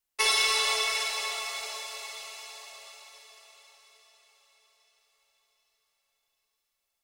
A bizarre, rather strange sounding hit intended to startle audiences or emphasize an action.